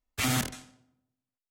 Another glitchy computer sound. Messing around with pulse width.
glitch, oops, pulse, what